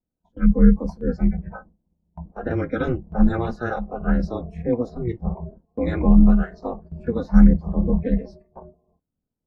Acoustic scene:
car